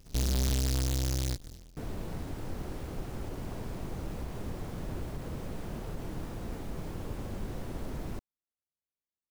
Bass Guitar C2 [RAW]
Some random notes.
Recorded into Cubase using a 4-string Squier Jazz Bass and a Behringer ULTRAGAIN DIGITAL ADA8200 converter.
Cut in ocenaudio.
It's always nice to hear what projects you use these sounds for.